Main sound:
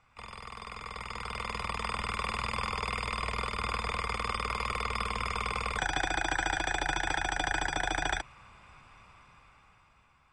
alarm